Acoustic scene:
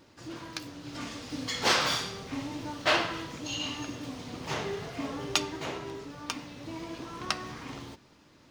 restaurant